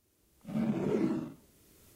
Glass Slide 9
Me sliding a glass cup around on a wooden surface. Check out my pack if this particular slide doesn't suit you!
Recorded on Zoom Q4 Mic
wood, drawer, open, scrape, slide, close, glass, wood-scrape, glass-scrape